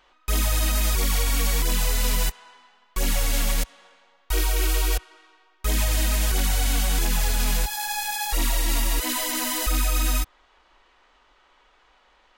Taken from a track I produced.
FOLLOW FOR FUTURE TRACKS!
All samples taken from the song: I am with you By: DVIZION